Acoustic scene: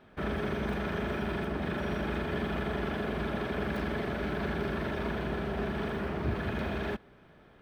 street